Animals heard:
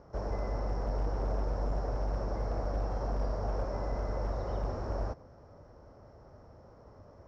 Blue Jay, Hermit Thrush, Red-eyed Vireo